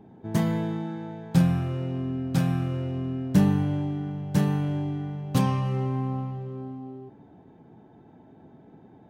This is my first guitar sample! i hope you like it!
So, i did not record this, but made it on garage band. i first used my keyboard to input raw notes and finalized and put them into order later on. Also, the recording consists into 3 pieces. Chords(Low), Mid-range notes(Mid), and 2 notes together(high) and i put them all three together. Listen, and i hope you like this! :D